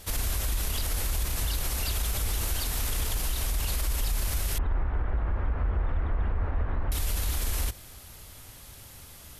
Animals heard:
House Finch